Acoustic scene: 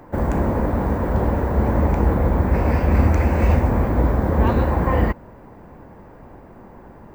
park